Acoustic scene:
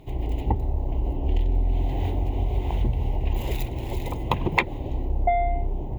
car